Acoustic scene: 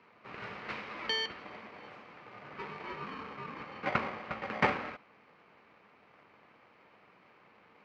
subway station